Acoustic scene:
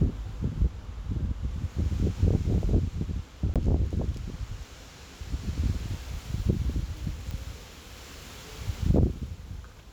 street